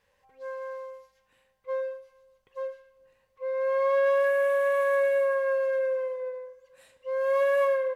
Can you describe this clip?
Flute Play C - 06
Recording of a Flute improvising with the note C